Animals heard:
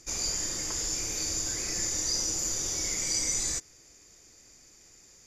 Hauxwell's Thrush